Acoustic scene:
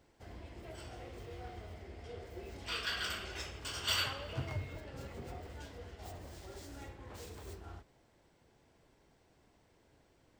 restaurant